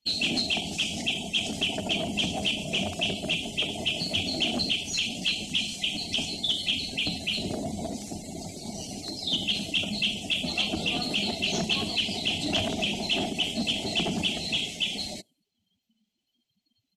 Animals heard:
Gray Apalis